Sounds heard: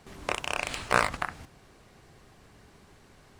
fart